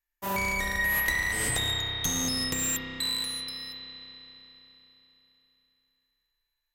FuzzGroove 125bpm03 LoopCache AbstractPercussion
Abstract Percussion Loop made from field recorded found sounds